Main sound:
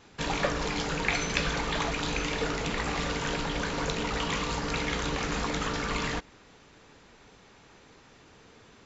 pump